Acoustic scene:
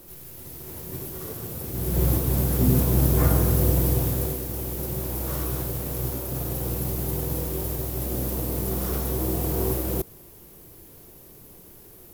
elevator